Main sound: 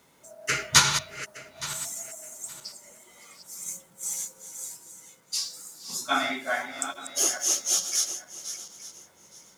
sniff